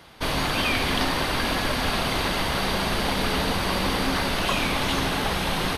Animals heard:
Brown Jay